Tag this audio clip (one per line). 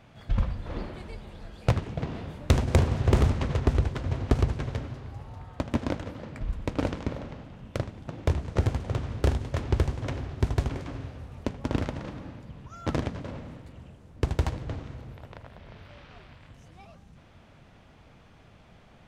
slapback
fireworks
Canada
Montreal
reflection
echo
big